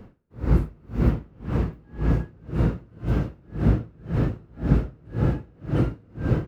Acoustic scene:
subway